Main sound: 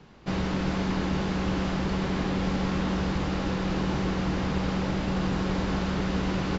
pump